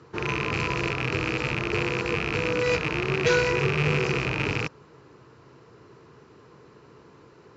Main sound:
slide rail